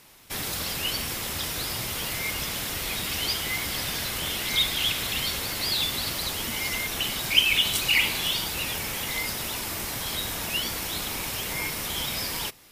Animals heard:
Common Bulbul, Superb Starling